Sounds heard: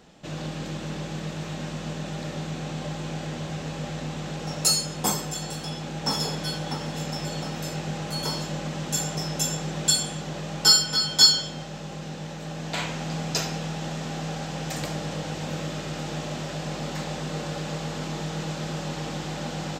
coffee machine, cutlery dishes, footsteps, microwave